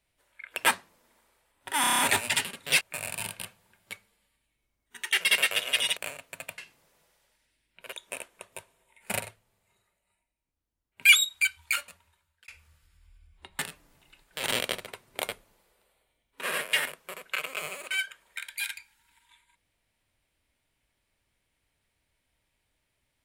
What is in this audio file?
plastic scraped on glass
A plastic/paper wrapping for tuna fish scraped against a glass plate. Some nice squeaking and creaking and some clicks. Some passages were cut out and some noise reduction done in Adobe Audition.
creaking, effect, experimental, glass, plastic, scraping, squeaking